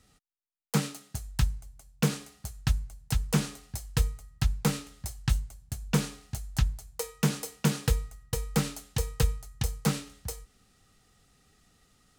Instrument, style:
drum kit, rock